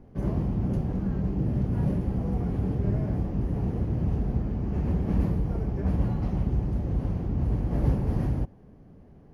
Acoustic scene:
subway